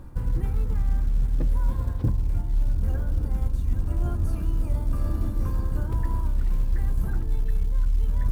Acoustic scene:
car